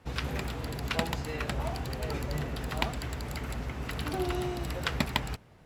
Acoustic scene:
crowded indoor